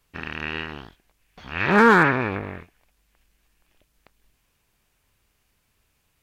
I have three cats, one of which is a small 16 years old lady. The Norwegian Forest cat weighs four times more, and he is not afraid of the small female, with one exception; when she got a bad day and explodes for nothing, you'd better not getting too close!